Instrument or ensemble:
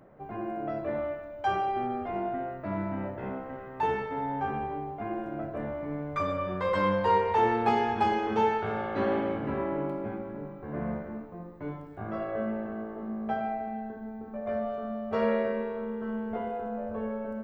solo piano